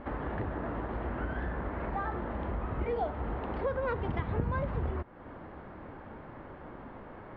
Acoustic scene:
residential area